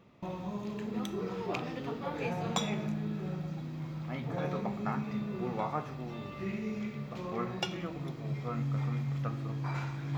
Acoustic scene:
crowded indoor